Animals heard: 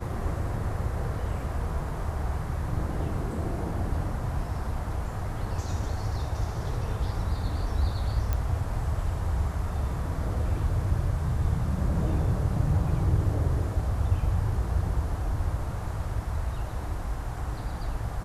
American Goldfinch, Common Yellowthroat